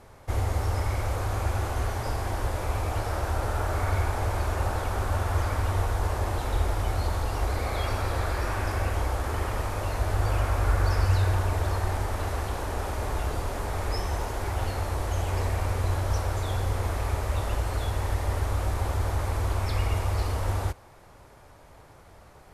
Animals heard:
Gray Catbird